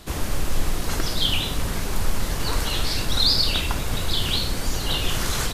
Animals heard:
Red-eyed Vireo